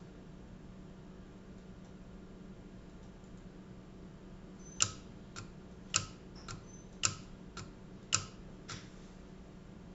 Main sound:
valve